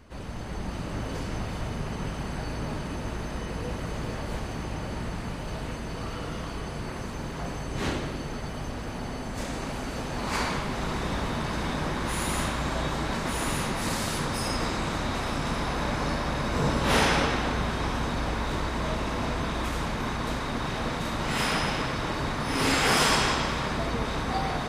Sound from ferry
ferry, genua, tunis